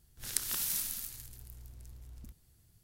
found cushion 1
Some kind of plastic cushion squeezed